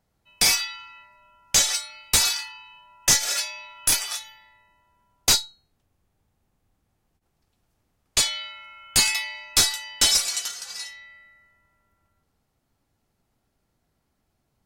sword against sword
Swords clashing in a fight. Pure clashing sounds, created with a bastard sword (one-hand-and-a-half, forged for exhibition-fights) and a sharpening steel. Recorded on Zoom H2.
battle, clashing, combat, fight, fighting, knight, medieval, sword